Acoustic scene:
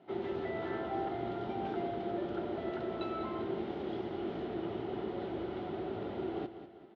subway